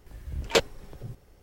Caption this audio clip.
I recorded this sound back in 2002. Button from turning something on.